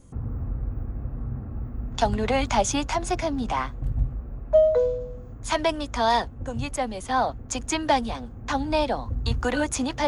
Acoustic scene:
car